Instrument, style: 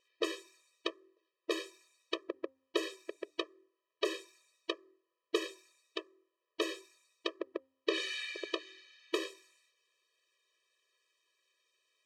drum kit, rock